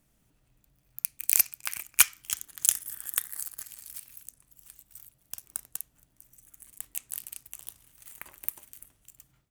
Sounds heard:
crackle